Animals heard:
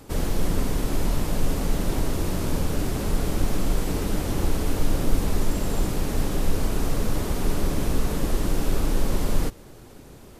Cedar Waxwing